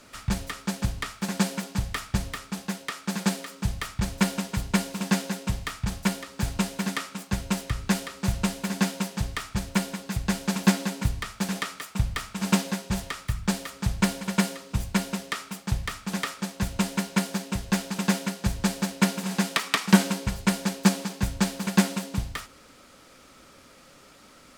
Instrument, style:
drum kit, latin